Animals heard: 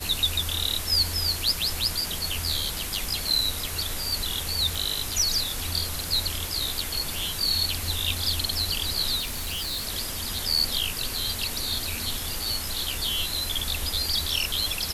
Eurasian Skylark, Warbling White-eye